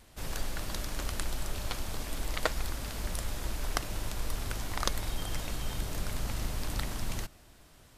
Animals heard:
Hermit Thrush